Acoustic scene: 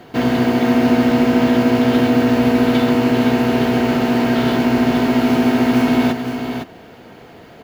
kitchen